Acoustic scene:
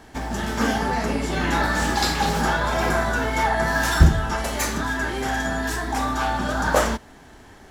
cafe